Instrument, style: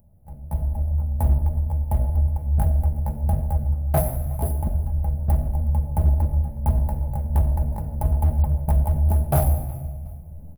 drum kit, jazz